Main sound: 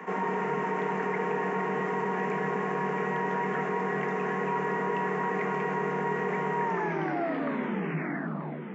pump